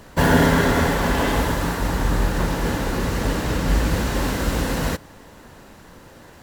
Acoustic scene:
street